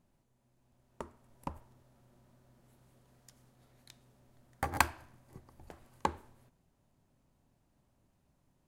Using a can opener
can-opener, crunch, wrench